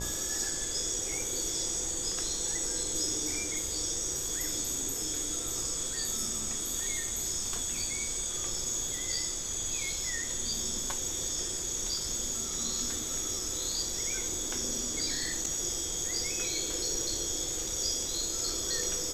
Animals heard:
Black-billed Thrush, Buckley's Forest-Falcon, Long-billed Woodcreeper, unidentified bird